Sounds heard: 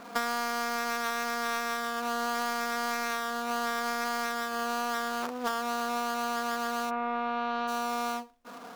trumpet, brass instrument, musical instrument, music